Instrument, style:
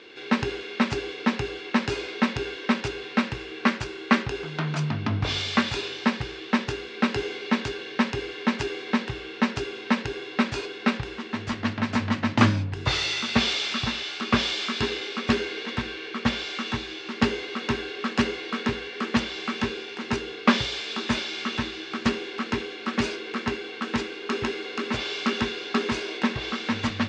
drum kit, rock